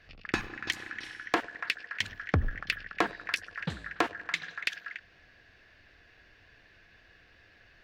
abstract-electrofunkbreakbeats 090bpm-remixdafunk
this pack contain some electrofunk breakbeats sequenced with various drum machines, further processing in editor, tempo (labeled with the file-name) range from 70 to 178 bpm, (acidized wave files)
abstract, beat, chill, club, dj, dontempo, downbeat, drum-machine, heavy, reverb, rhytyhm